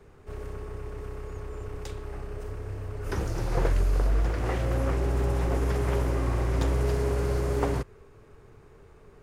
A company is digging up big stones and old movement our street with CAT 312C to add new movement. Has lived with the sounds for about 2 months. Could not resist to record.
With a compressor I keep the peaks down
Recorder F4 Zoom
Microphones 2 CM3 Line Audio
Rycote Stereo Baby Ball´s as windshield
Software Audacity Wavelab